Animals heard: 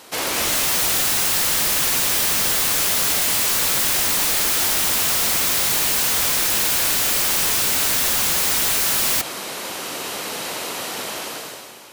American Robin, Brown Creeper, Ovenbird